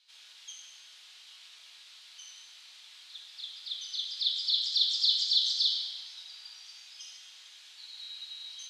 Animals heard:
Ovenbird, Rose-breasted Grosbeak, Winter Wren